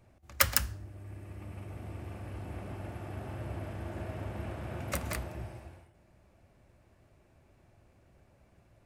Oven on off
bake, oven, house, baking, off, oven-running, cook, heat, cooking, noodle, household